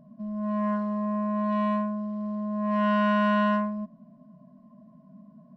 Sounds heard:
wind instrument and woodwind instrument, musical instrument, music